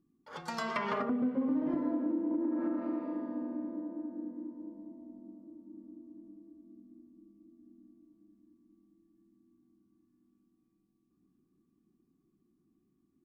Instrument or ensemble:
dan tranh